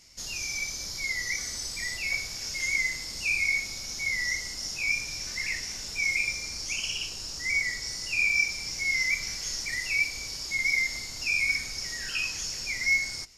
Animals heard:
Buff-throated Woodcreeper, Hauxwell's Thrush, unidentified bird